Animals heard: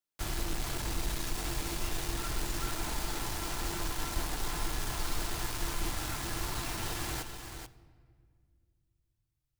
Gray Catbird